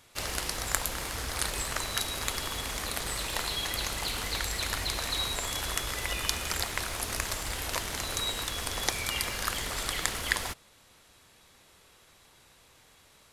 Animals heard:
Black-capped Chickadee, Northern Cardinal, unidentified bird